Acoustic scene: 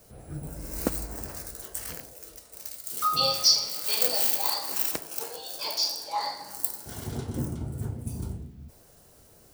elevator